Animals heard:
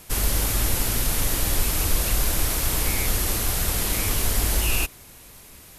Chinese Hwamei